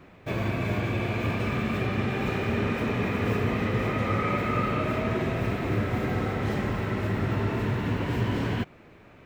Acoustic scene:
subway station